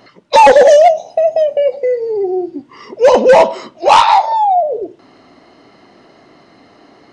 Tom-esque Scream 1
A loud painful scream reminiscent of those of Tom in the old "Tom and Jerry" cartoons.
cartoon, hanna-barbera, human, scream, tom-and-jerry